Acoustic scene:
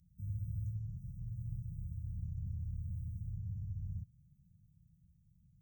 bus